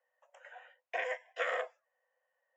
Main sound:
throat clearing